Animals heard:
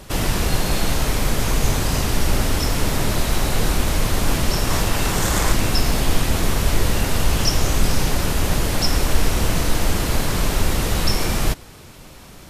American Redstart, Black-throated Green Warbler